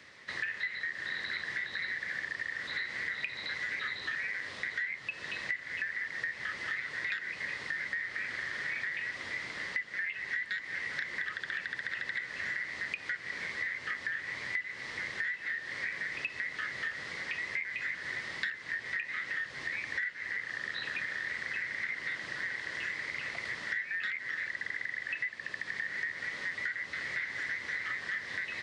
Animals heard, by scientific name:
Boana bischoffi, Boana leptolineata, Sphaenorhynchus surdus